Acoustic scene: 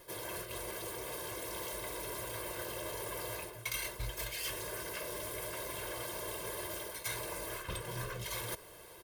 kitchen